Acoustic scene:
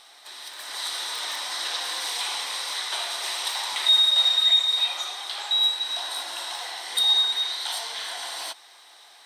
subway station